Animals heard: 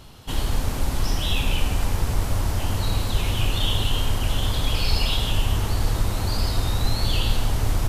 Eastern Wood pewee, Red-eyed Vireo, Scarlet Tanager